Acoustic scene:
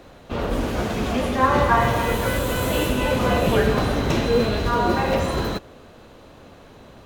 subway station